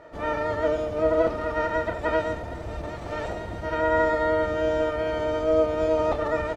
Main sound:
mosquito